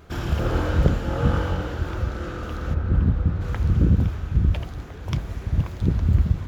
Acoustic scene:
street